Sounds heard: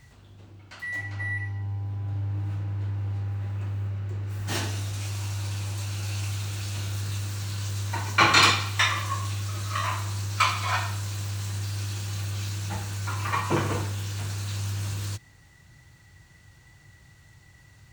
cutlery dishes, footsteps, microwave, running water